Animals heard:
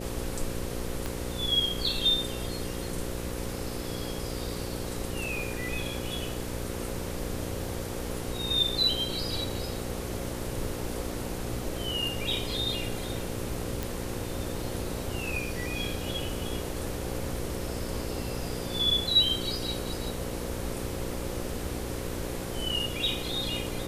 Hermit Thrush, Orange-crowned Warbler